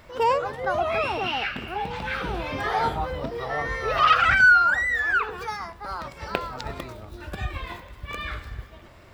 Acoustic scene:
park